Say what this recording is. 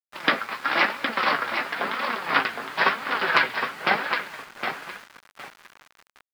Son de pas dans des graviers. Son enregistré avec un ZOOM H4N Pro et une bonnette Rycote Mini Wind Screen.
Sound of footstep in gravel. Sound recorded with a ZOOM H4N Pro and a Rycote Mini Wind Screen.